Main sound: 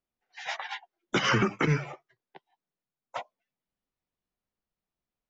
cough